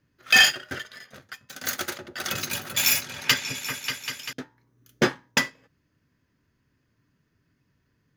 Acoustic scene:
kitchen